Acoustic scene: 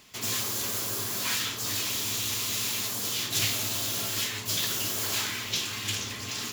restroom